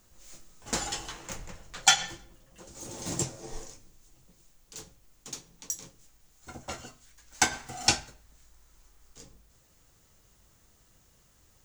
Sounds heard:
cutlery dishes